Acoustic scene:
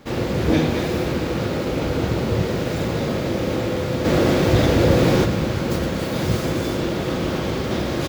subway station